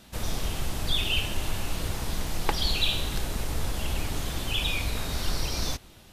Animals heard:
Black-throated Blue Warbler, Red-eyed Vireo